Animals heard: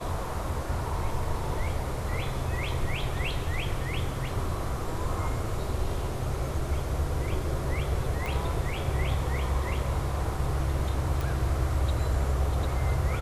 American Crow, Canada Goose, Northern Cardinal